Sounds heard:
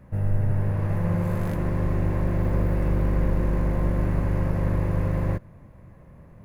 microwave oven, domestic sounds and home sounds